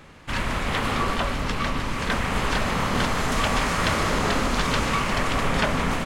Wnd&Wvs&Msts
Windy day by the shore, near the boatyard. Processed. DR-05
Wind, sailboat-rigging, Ocean, processed, Waves, aluminium, sailboat-masts